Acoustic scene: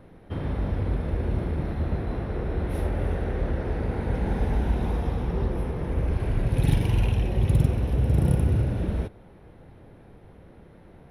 street